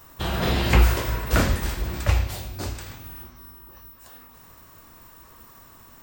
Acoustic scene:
elevator